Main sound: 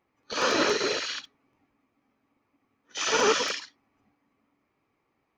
sniff